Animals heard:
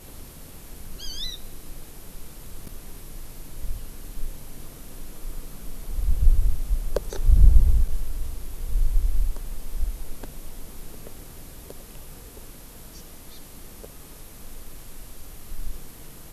Hawaii Amakihi